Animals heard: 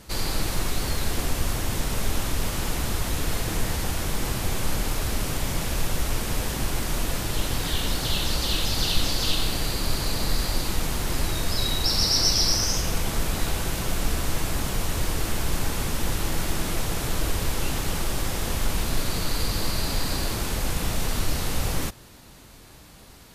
Black-throated Blue Warbler, Ovenbird, Pine Warbler